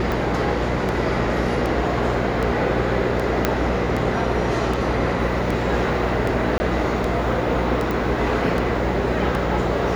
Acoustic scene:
crowded indoor